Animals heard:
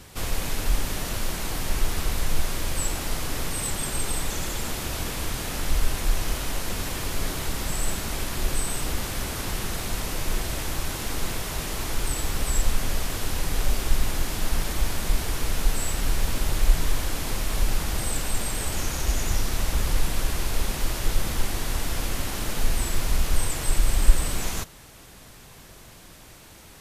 Golden-crowned Kinglet